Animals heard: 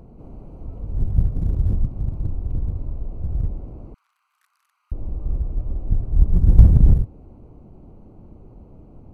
Canada Goose